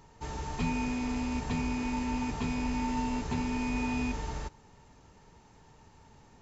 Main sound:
slide rail